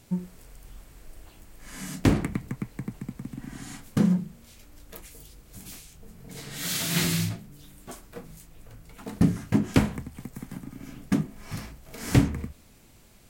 mesa golpe / hit table
knock, wood